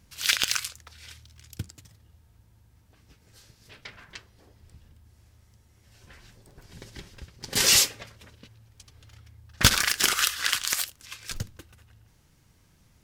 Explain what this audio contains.
paper crumble rip
Several variations of paper crumbling, ripping, and falling onto a carpet.
paper, tear, crumble, rip